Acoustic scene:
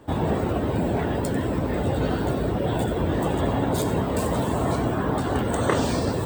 residential area